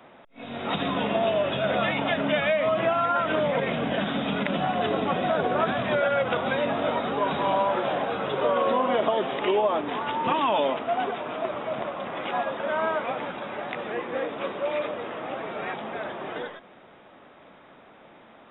accidental documentation of spontaneous celebration of fans of the Poznan football team Lech-Kolejorz which won the Polish championship. Recordings are made by my friend from England Paul Vickers (he has used his camera) who was in the center of Poznan because of so called Annual Museums Night. It was on 15.05.2010. The celebration has placed on Old Market in Poznanń. In this recording we can hear the Lech-Kolejorz bugle call that started the celebration and by the way the devastation of the center of Poznan. This recording is made on Roundabout Kaponiera about 2 km from the Old market.